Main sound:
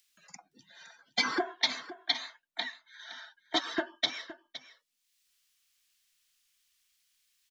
cough